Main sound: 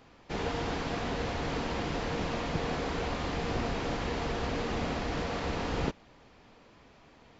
fan